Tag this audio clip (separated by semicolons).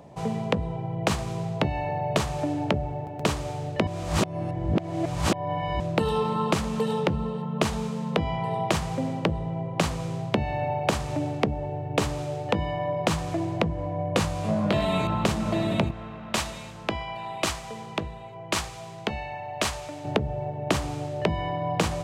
techno; loop; 110bpm; original; electronic; rave; effect; snare; music; voice; fx; house; synth; Vintage; electro; panning; pan; sound; club; dance; kick; trance; beat